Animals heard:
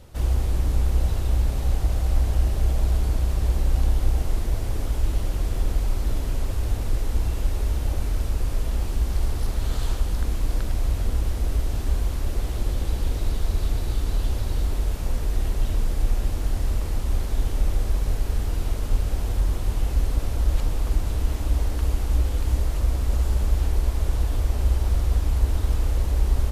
Hermit Thrush, Ovenbird, Red-eyed Vireo